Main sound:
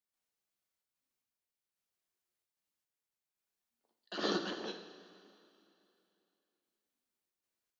cough